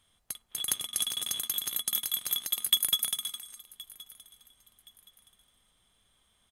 Object in glass jar
scrapes, objects, thumps, variable, hits, taps, brush, random